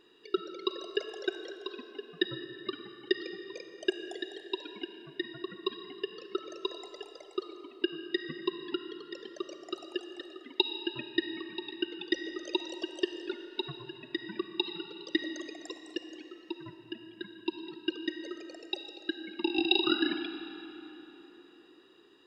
Basic treatment of voice with csound algorithm
csound, synthesis, granular, experimental